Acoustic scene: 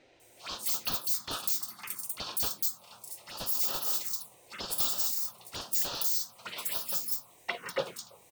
kitchen